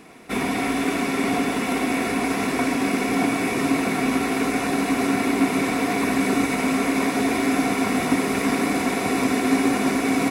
Tea Kettle Heating and Boiling
A tea kettle going from heating water to boiling water.
boil, boiling, boiling-water, brewing, heating, kettle, pot, tea